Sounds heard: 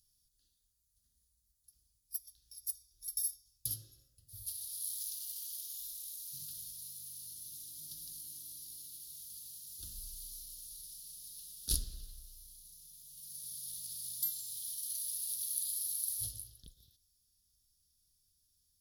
cutlery dishes, footsteps, microwave, running water, window open close